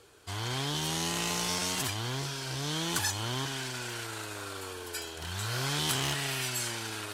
brushcutter engine cutting metallic hits blade stops distant 2 mono
This ambient sound effect was recorded with high quality sound equipment and comes from a sound library called Brush Cutter which is pack of 41 high quality audio files with a total length of 87 minutes. In this library you'll find various engine sounds of metal brush cutters.
blade, blades, brush, chain, construction, cutter, cutting, effect, engine, field-recording, industrial, machine, machinery, mechanic, mechanical, metal, metallic, mono, motor, noise, saw, sawing, sound